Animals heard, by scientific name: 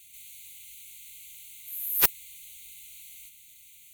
Poecilimon affinis